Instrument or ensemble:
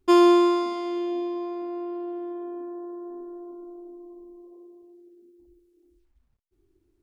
harpsichord